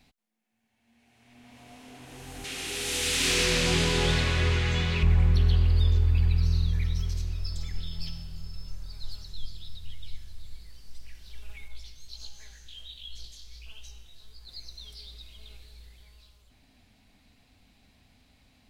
bil logo uden melodi
different car related sounds with som soft synth in the background
auto, car, drive, ignition, lindholm